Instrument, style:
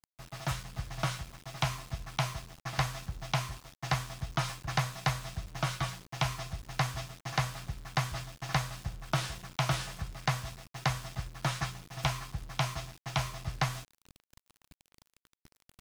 drum kit, neworleans